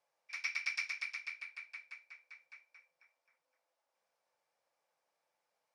claves decres
This pack contains samples of claves, a type of percussion instrument. Included are hits at various dynamic levels and some effects.
click, sticks, wood, percussion, latin, orchestral, claves